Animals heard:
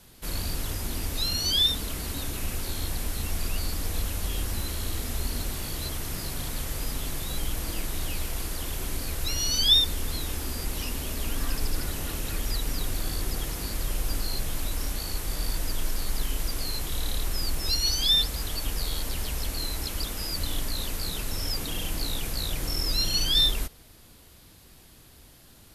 Eurasian Skylark, Hawaii Amakihi